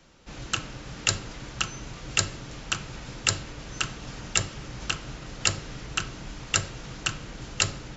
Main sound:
valve